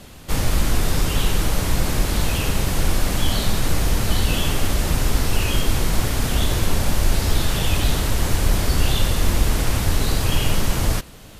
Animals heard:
Red-eyed Vireo